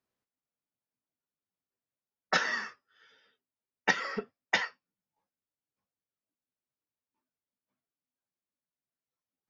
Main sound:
cough